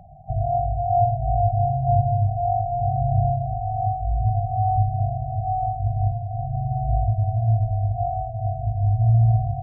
cloudcycle-cloudmammut.99
ambient, divine, drone, evolving, soundscape, space